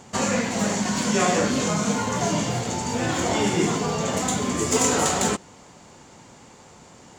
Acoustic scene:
cafe